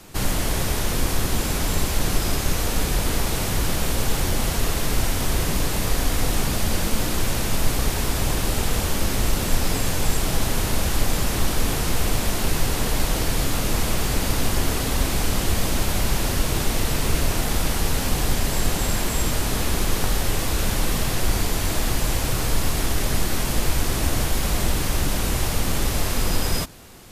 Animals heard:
Black-throated Green Warbler, Golden-crowned Kinglet